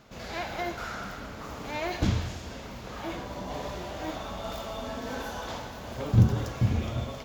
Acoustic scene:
crowded indoor